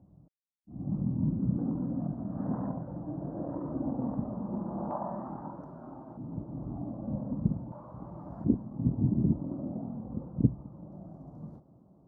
Apache helicopter flyover , windy day